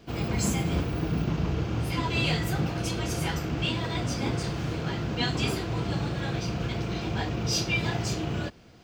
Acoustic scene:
subway